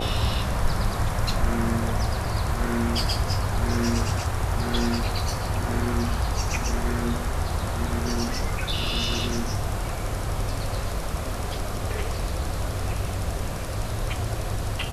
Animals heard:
American Goldfinch, Red-winged Blackbird